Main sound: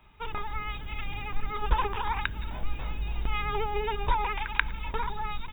mosquito